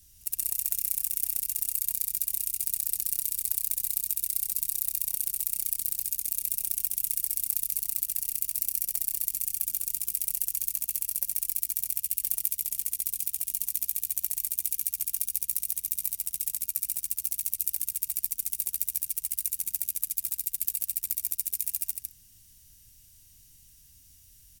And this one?
A fast ticking sound made from some sort of clockwork mechanism running at full speed. Sounds almost similar to "Fast Ticking Slowing Down" (one of my other sounds) but a lot faster and not slowing down as much
clock, wind-up, clockwork, industrial, old, fast, ticking, time